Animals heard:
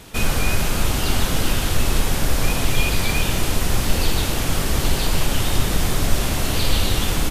American Goldfinch, Red-eyed Vireo, Tufted Titmouse